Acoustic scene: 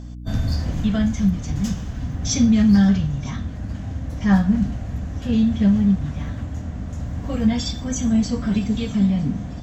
bus